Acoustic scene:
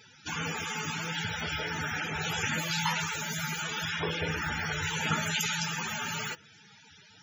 restroom